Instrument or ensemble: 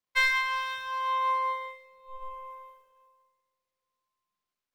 psaltery